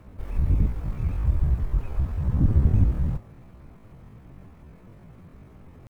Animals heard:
American Crow